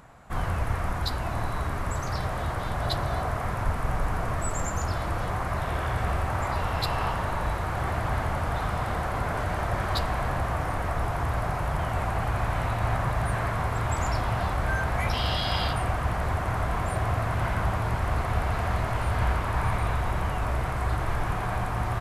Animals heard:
Black-capped Chickadee, Northern Cardinal, Red-winged Blackbird